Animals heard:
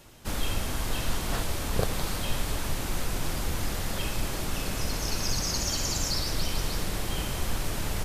American Robin, Nashville Warbler, Northern Parula